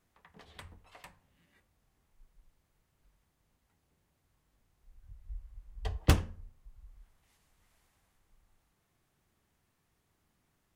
Door opened and closed
A door opened and cosed